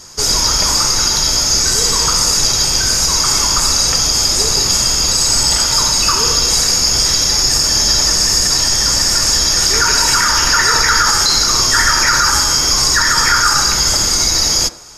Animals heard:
Amazonian Motmot, Hauxwell's Thrush, Thrush-like Wren